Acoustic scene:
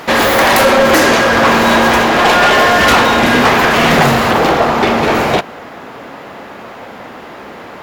subway station